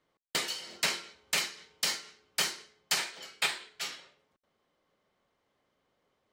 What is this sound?
Hammering Metal
Hammer hitting metal.
industrial, metal, noise, welding